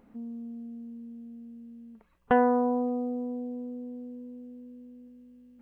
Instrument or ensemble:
electric guitar